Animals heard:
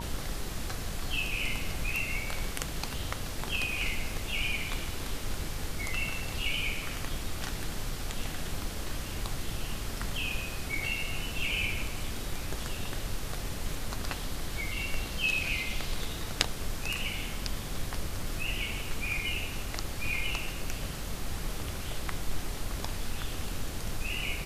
American Robin, Ovenbird, Red-eyed Vireo